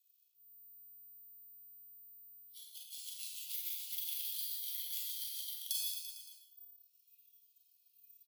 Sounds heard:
cutlery and silverware, domestic sounds and home sounds